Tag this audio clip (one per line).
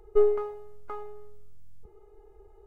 reaktor
electronic